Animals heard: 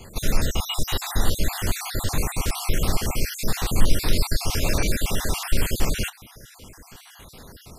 Hermit Thrush, Northern Parula, Scarlet Tanager